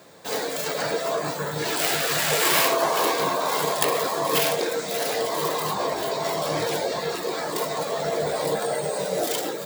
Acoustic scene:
elevator